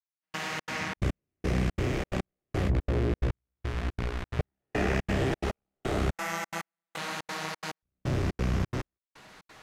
Hard reese with notch filter and a phaser. Weird.